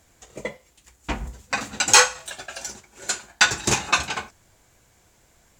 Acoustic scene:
kitchen